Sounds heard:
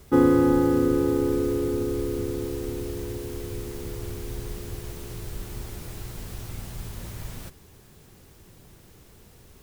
acoustic guitar, strum, guitar, plucked string instrument, musical instrument, music